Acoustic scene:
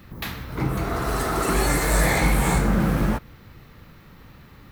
elevator